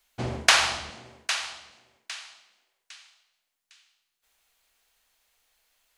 Impulse responses recorded while walking around downtown with a cap gun, a few party poppers, and the DS-40. Most have a clean (raw) version and a noise reduced version. Some have different edit versions.